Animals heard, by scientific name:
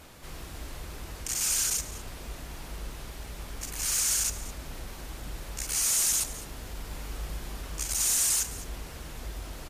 Chorthippus dichrous